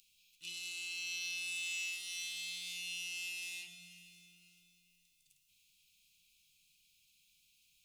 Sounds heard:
bowed string instrument, musical instrument, music